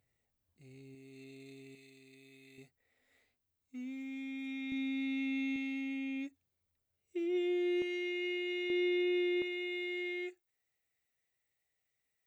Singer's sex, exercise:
male, long tones